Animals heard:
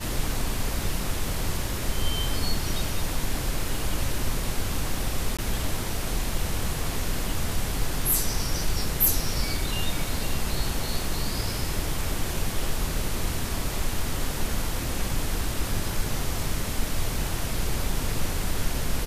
Black-throated Blue Warbler, Eastern Chipmunk, Hermit Thrush